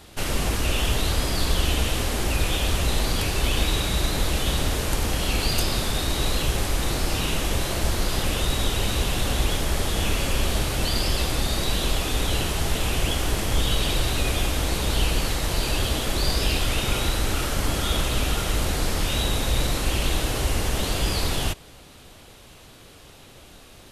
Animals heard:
Eastern Wood-Pewee, Red-eyed Vireo, unidentified bird